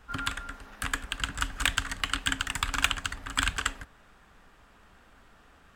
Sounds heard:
keyboard typing, phone ringing